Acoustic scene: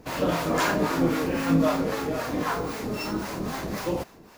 crowded indoor